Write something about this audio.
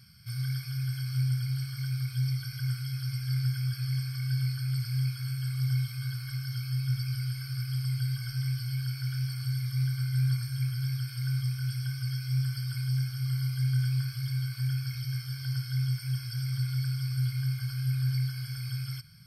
Result of a Tone2 Firebird session with several Reverbs.
dark, reverb